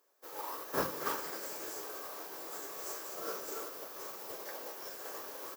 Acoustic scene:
residential area